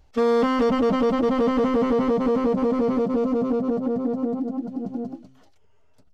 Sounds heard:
wind instrument and woodwind instrument, musical instrument, music